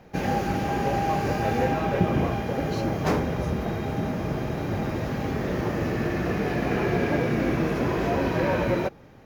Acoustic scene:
subway